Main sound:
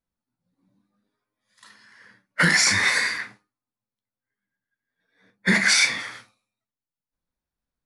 sneeze